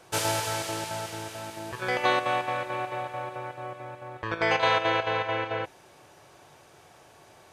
SemiQ intro 7
This sound is part of a mini pack sounds could be used for intros outros for you tube videos and other projects.
weird, digital, sound-design, soundeffect, future, electronic, soundesign, freaky, electric, effect, lo-fi, glitch, sounddesign, sfx, fx, sci-fi, noise, abstract